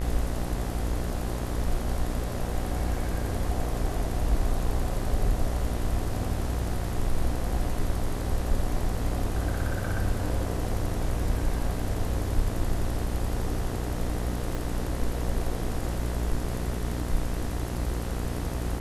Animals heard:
Downy Woodpecker